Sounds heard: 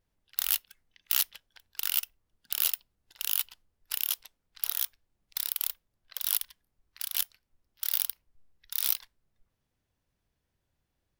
ratchet and pawl, mechanisms